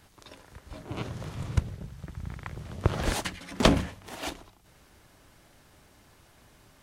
Slide on cloth
cloth, swish, object, metal, hiss, slide, fabric